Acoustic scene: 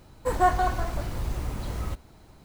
park